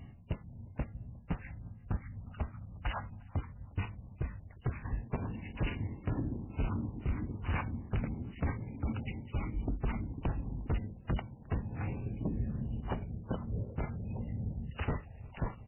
Foot Steps on Carpet
Walked on a carpet. Recorded with my ZOOM H2N.
walk, steps, step, carpet, footsteps, walking, foot, footstep